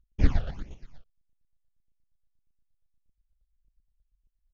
Impact Knock With Echo/Reverb
Impact noise with reverb.